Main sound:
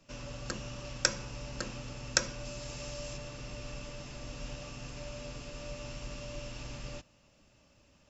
valve